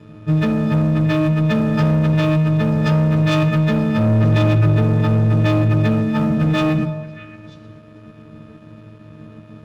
Lespaul Alt F#@110bpm
This file is a sample set for a track which you hear in the very beginning. After come its elements: muted rhythm part (LP neck pickup), full sound rhythm part (LP neck pickup) and melodic pattern (LP bridge pickup).
LesPaul, loop, riff, sample